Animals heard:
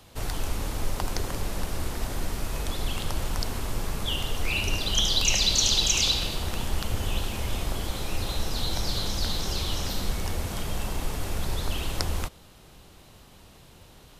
Ovenbird, Red-eyed Vireo, Scarlet Tanager